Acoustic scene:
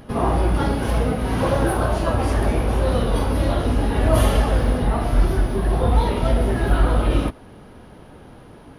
cafe